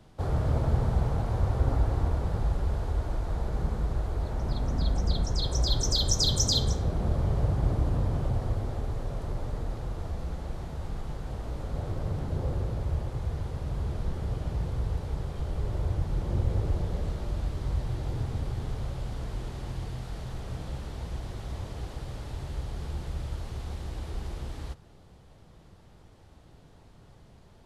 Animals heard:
Ovenbird